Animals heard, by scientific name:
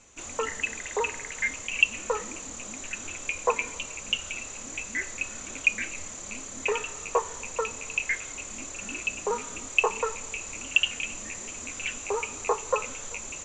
Boana faber, Leptodactylus latrans, Sphaenorhynchus surdus